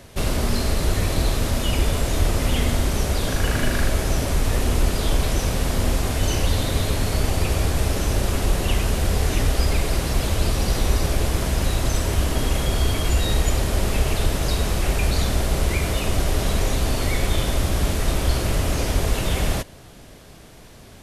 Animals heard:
Gray Catbird, Song Sparrow, unidentified bird